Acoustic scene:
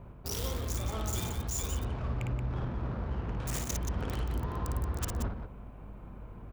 park